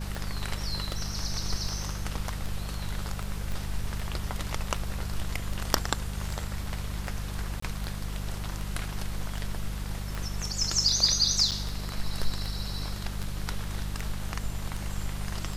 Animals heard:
Black-throated Blue Warbler, Blackburnian Warbler, Chestnut-sided Warbler, Eastern Wood pewee, Pine Warbler